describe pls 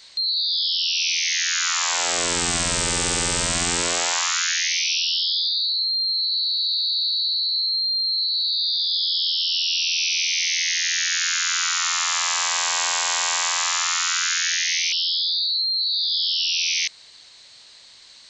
Long high pitch scream like noise with low frequency FM and high frequency AM.
high-pitch, scream